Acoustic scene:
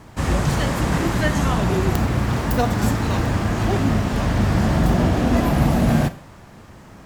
street